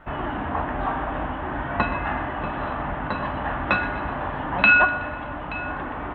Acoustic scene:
restaurant